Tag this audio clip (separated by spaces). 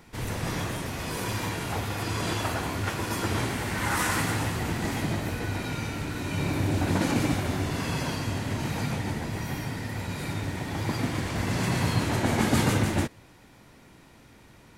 desert desierto field-recording mexico san-lui-potosi train tren wadley